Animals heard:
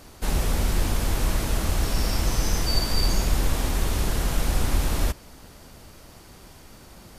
Black-throated Green Warbler